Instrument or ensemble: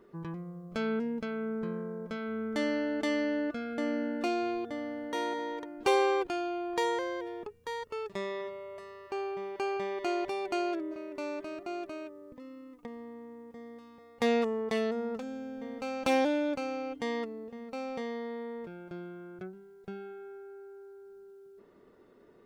acoustic guitar